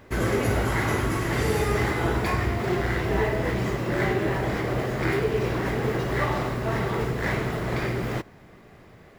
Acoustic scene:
crowded indoor